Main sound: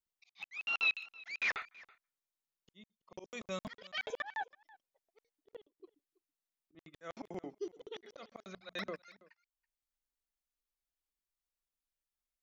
sigh